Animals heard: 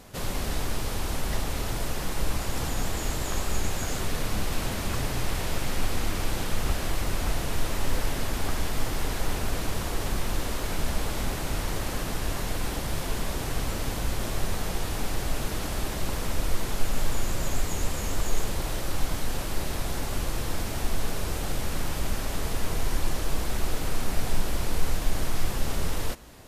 Black-and-white Warbler